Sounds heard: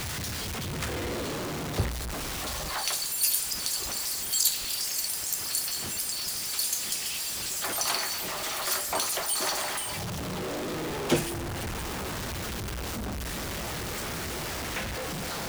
keychain, wardrobe drawer open close